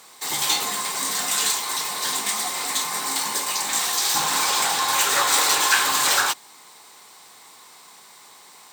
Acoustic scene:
restroom